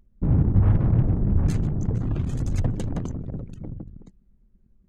Explosion at a construction site
Recording: Tascam HD-P2 and BEYERDYNAMIC MCE82;
construction, explosion, site